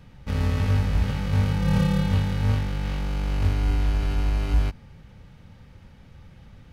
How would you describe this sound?
Digital Headspin
Digital, Fuzz